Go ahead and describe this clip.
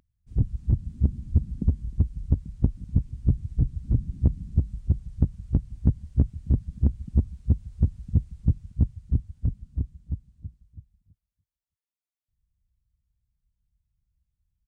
HEARTBEAT-FAST
Heavily compressed heartbeat taken from a sample after jumping jacks... approx. 180 bpm.
after, beat, blood, bpm, e-health, exercise, fast, health, heart, heart-beat, heartbeat, heavy, medium, pounding, rhythm, scare, slow, speed, sthetoscope, thrill, tired